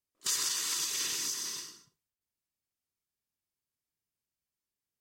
Druckablassen Sodaclub
ablassen, deflation, depressurization, Druck, Druckablassen, fizz, fizzle, hiss, Kohlensure, pressure, relief, sizzle, Ventil, whiz, zischen